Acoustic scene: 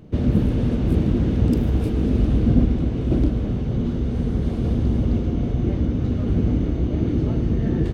subway